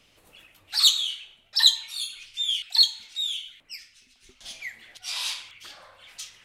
This is my favourite place when live a lot of parrots which like people. This was recorded in the afternoon, with zoom H2N (xY), in Kielce, in Poland.
Animal, animales, bird, birds, birdsong, Breeding, cockatiels, exotic, exotic-birds, loro, loros, nature, pajaro, papugarnia, Papugarnia-Ara, parrot, Parrots, Pet, ptaki, relaxing, screaming, singing, squeaking, talking, zwierzaki